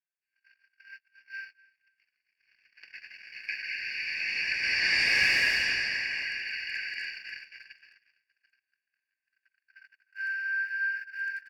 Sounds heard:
car passing by, car, motor vehicle (road), vehicle